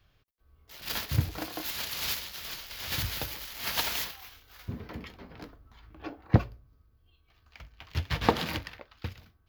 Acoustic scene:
kitchen